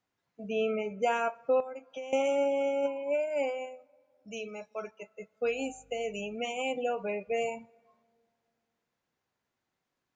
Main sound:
sigh